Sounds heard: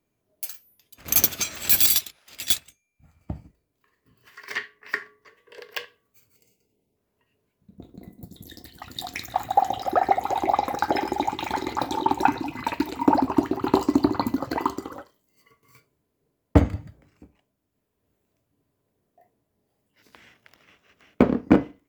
cutlery dishes, running water